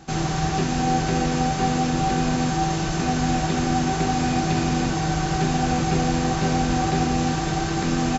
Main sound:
slide rail